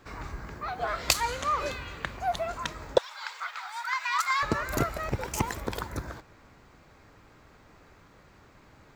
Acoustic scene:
park